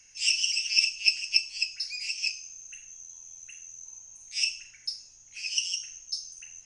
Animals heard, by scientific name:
Dendropsophus minutus, Dendropsophus nanus, Leptodactylus podicipinus